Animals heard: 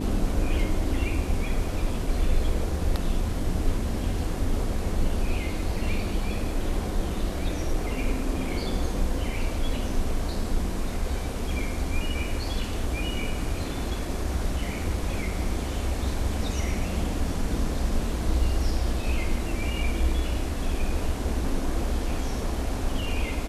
American Robin, Gray Catbird